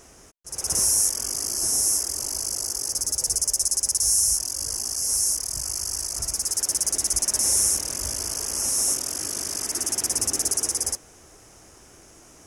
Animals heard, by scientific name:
Amphipsalta cingulata